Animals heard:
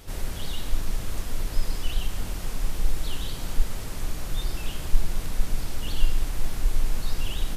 Red-eyed Vireo